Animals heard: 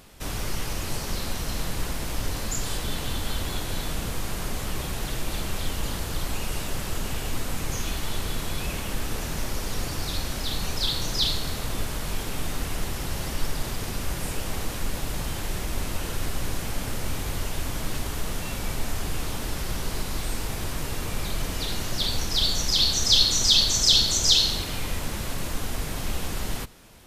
Black-capped Chickadee, Chestnut-sided Warbler, Ovenbird, Scarlet Tanager, Wood Thrush